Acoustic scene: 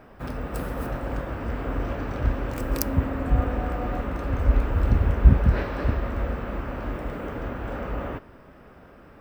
residential area